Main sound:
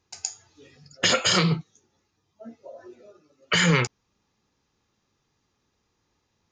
cough